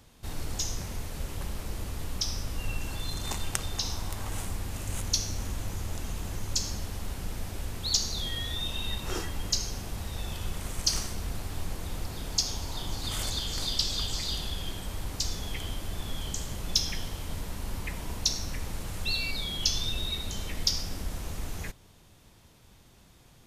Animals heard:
Black-and-white Warbler, Blue Jay, Eastern Chipmunk, Eastern Wood pewee, Hermit Thrush, Ovenbird